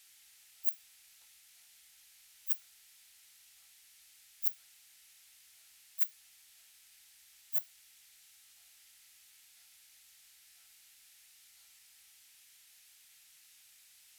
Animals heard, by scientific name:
Phaneroptera falcata